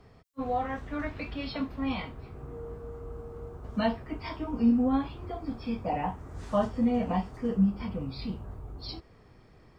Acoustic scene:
bus